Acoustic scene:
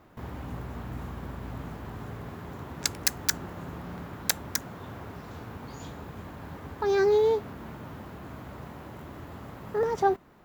residential area